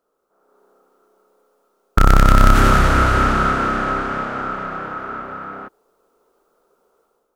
2 lengths of 3 different pitches of this low cinematic squelch bass. Played once with a large reverb and again played dry with no fx. This sound is modeled after the Inception movie's large horn blast. It is a low multi-voiced Saw wave with a specific ring modulation setting to give it it's effect.
Made with Native Instrument's Massive inside Ableton Live 9.
Ambience, Ambient, Atmosphere, Bass, Big, Blast, Cinematic, Dark, Distorted, Drone, Film, Free, Honk, Horns, Inception, Large, Loud, Low, Massive, Movie, Power, Powerful, Public, Rattle, Reverb, Ringmod, Squelch